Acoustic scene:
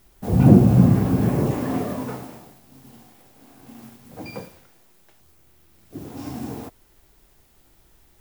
elevator